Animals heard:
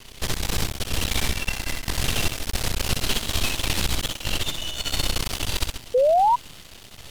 Red-eyed Vireo, Scarlet Tanager, Wood Thrush, Yellow-rumped Warbler